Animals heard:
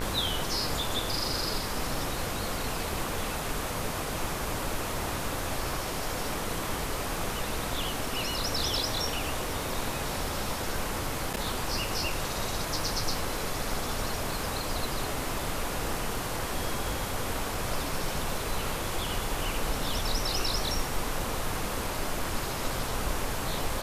Fox Sparrow, MacGillivray's Warbler, Mountain Chickadee, Western Tanager, Yellow-rumped Warbler